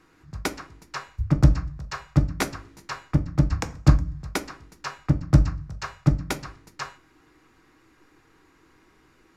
8 - Bar Beat
Reason, Man, 8, Beat, 123bpm, Milk, Drum, Bar